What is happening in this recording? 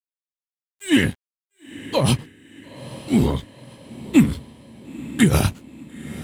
Man Hurt Noises
A man, attacked by a large spider. Or two.
man, male